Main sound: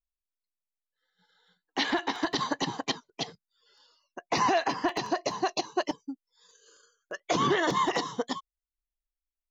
cough